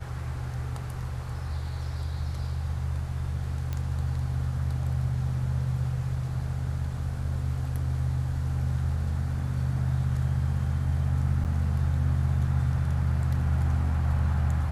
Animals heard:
Common Yellowthroat